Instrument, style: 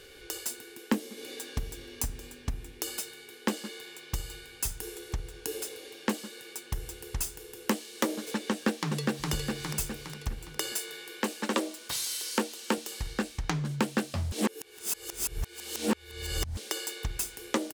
drum kit, rock